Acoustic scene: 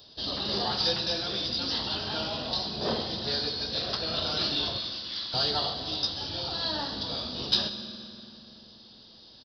restaurant